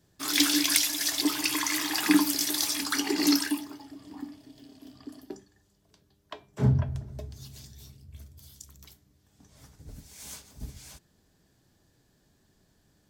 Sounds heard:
running water